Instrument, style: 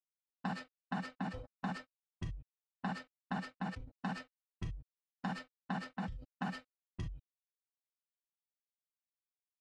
drum kit, rock